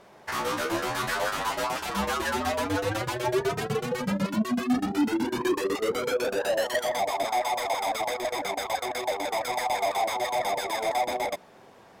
take off riff